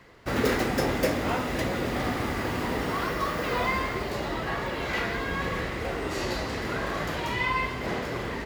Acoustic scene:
crowded indoor